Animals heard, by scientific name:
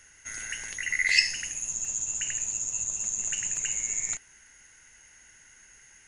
Dendropsophus minutus, Leptodactylus podicipinus, Pithecopus azureus